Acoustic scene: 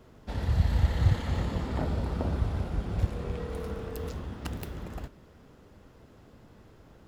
residential area